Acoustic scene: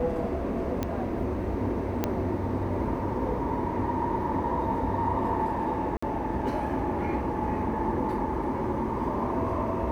subway